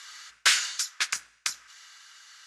heavy downtempo Drum loop created by me, Number at end indicates tempo